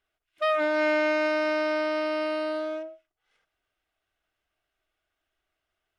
Sax Tenor - D#4 - bad-attack bad-richness bad-timbre
Part of the Good-sounds dataset of monophonic instrumental sounds.
instrument::sax_tenor
note::D#
octave::4
midi note::51
good-sounds-id::5215
Intentionally played as an example of bad-attack bad-richness bad-timbre
Dsharp4, sax, good-sounds, single-note, tenor, neumann-U87, multisample